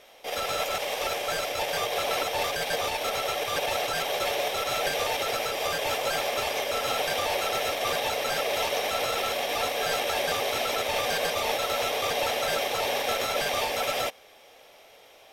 Digital Data Beeps
Sci Fi digital beeps, data transferring in computer. Created from a feedback loop and the sound of an iMac. Recorded with a Fostex FR-2 LE.
digital, beep, computer, data